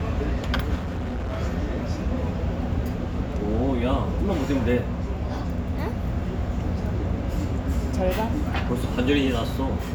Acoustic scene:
restaurant